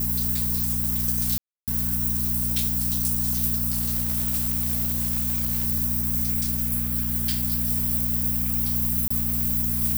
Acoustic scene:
restroom